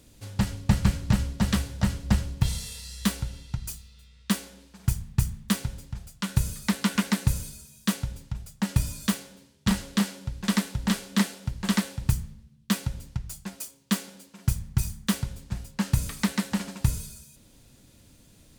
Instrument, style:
drum kit, funk